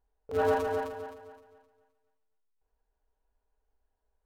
Sound from phone sample pack vocoded with analogx using ufomonoA4 as the carrier. Delay added with Cool Edit.
processed, delay, voice